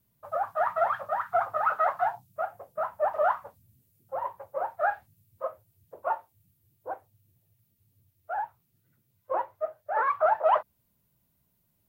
Squeaking Guinea Pigs
Squeaking sounds of guinea pigs
guinea, pig, pigs, sound, squeak, squeaking, squeal, squealing